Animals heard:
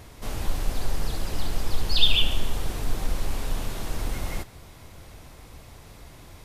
Blue-headed Vireo, Ovenbird, White-breasted Nuthatch